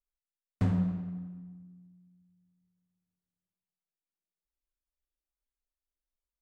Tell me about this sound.
Davul(Greek ethnic instrument) Beat Recorded in Delta Studios. Double Beat.
Effect used: Organ reflect plus compressor